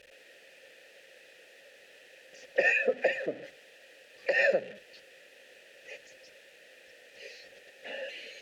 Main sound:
cough